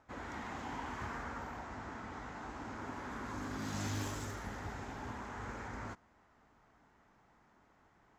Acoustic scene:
street